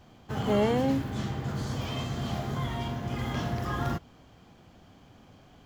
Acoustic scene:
cafe